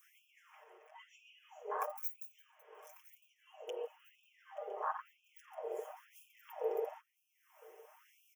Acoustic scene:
subway station